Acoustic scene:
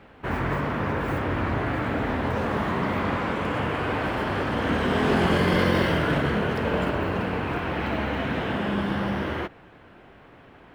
street